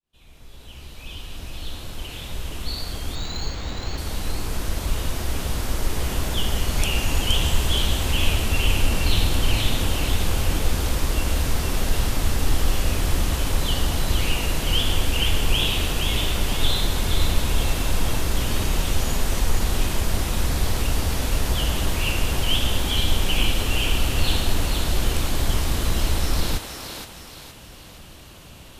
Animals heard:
Blackburnian Warbler, Eastern Wood pewee, Hermit Thrush, Ovenbird, Red-eyed Vireo, Scarlet Tanager